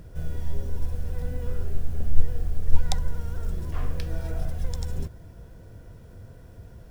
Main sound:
mosquito